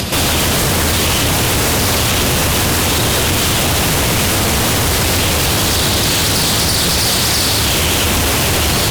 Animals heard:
Ovenbird, Red-eyed Vireo